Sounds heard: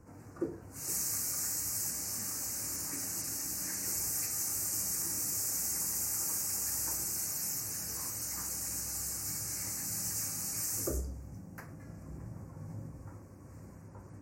running water, toilet flushing